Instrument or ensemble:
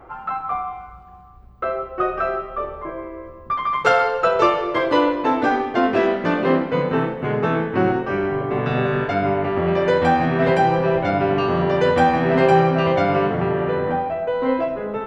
solo piano